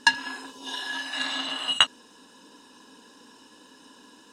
recordings from my garage.